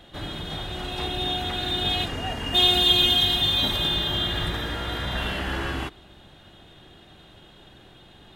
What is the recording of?
Autorickshaw ride Mumbai
Sounds recorded from roads of Mumbai.
field-recording, Mumbai, India, road